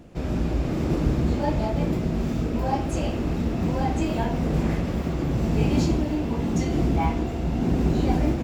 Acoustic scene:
subway